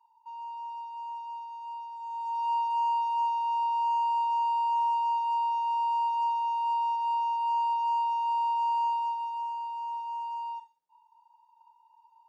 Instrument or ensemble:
baroque soprano recorder